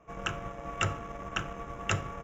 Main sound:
valve